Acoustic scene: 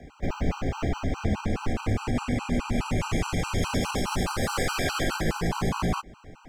street